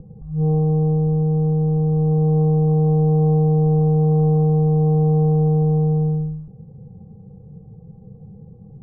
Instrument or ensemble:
clarinet in bb